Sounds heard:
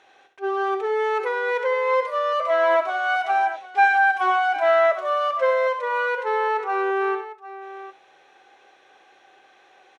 wind instrument and woodwind instrument, musical instrument, music